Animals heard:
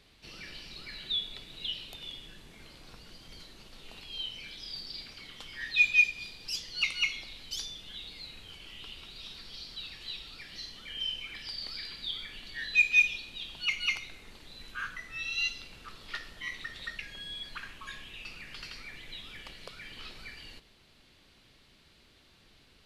Apapane, Hawaii Amakihi, Iiwi, Northern Cardinal